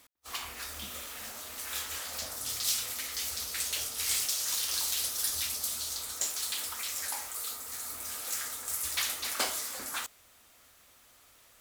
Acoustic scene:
restroom